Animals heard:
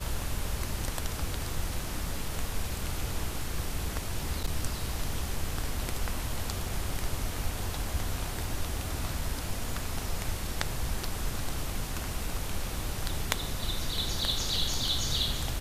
Black-throated Blue Warbler, Brown Creeper, Ovenbird